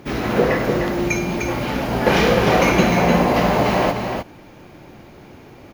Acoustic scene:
cafe